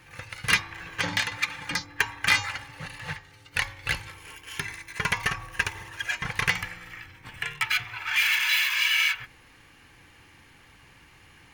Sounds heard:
screech